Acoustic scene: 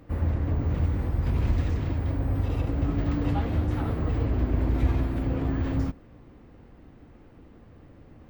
bus